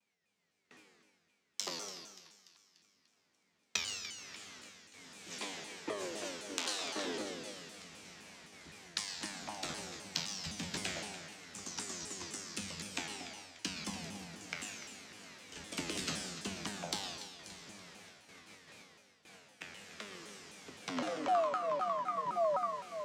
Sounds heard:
keyboard typing, light switch, phone ringing